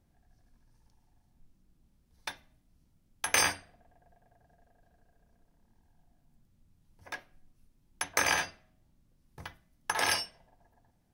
Individually putting a fork, spoon and knife onto the counter. Can you hear when they switch?